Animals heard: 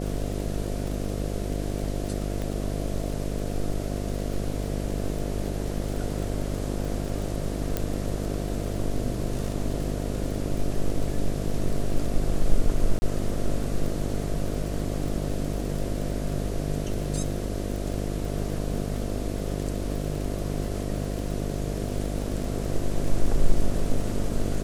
Hawaii Amakihi